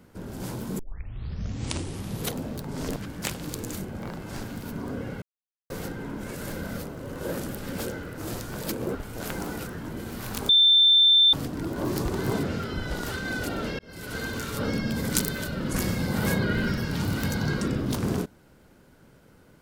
Walking on grass
OWI, barefoot, feet, footsteps, grass, steps, walk, walking